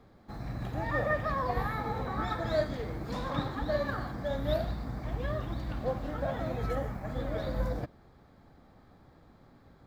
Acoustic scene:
park